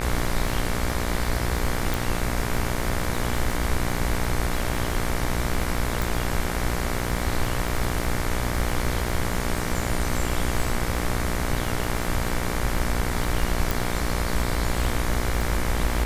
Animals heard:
Blackburnian Warbler